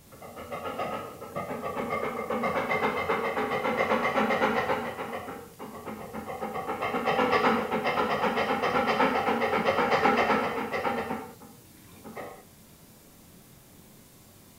Golden retriever Lab, Studio recording